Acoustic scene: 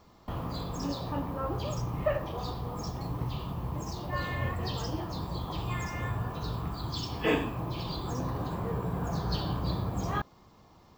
residential area